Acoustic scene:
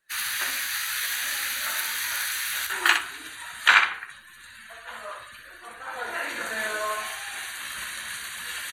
restaurant